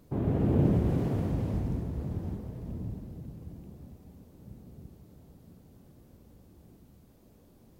Clean Ocean Waves Foley
I created this foley by smoothly touching the microphones windshield!
It works perfectly!
Hope you find it useful!
beach, coast, coastal, sea, seaside, shore, surf, water, wave, waves